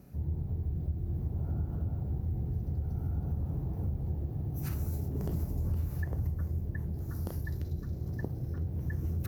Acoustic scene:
car